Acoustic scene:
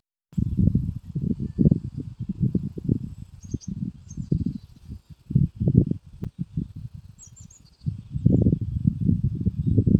park